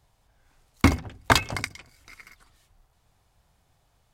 Breaking lock
a shovel breaking a metal lock